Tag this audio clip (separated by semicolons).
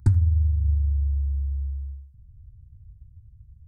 808; drum; drums; machine